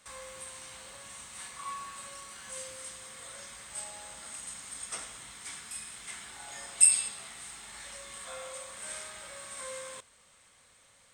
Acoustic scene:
cafe